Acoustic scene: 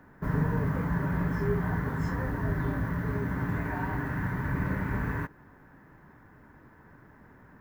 street